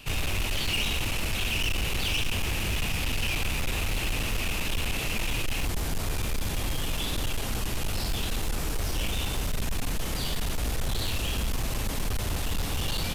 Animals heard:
Red-eyed Vireo